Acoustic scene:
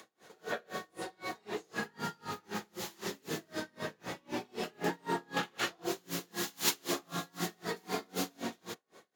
restaurant